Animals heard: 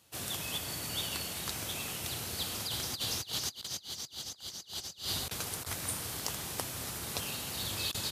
Black-throated Green Warbler, Ovenbird, Scarlet Tanager